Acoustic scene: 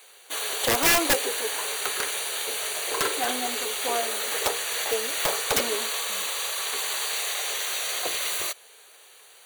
kitchen